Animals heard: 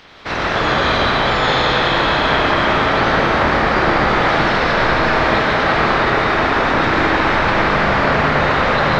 Blue Jay